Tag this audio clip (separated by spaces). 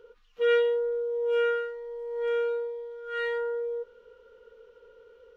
good-sounds neumann-U87 Asharp4 multisample clarinet single-note